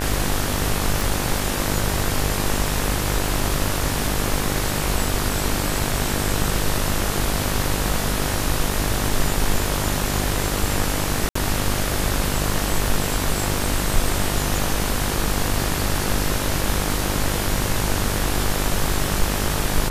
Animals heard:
Golden-crowned Kinglet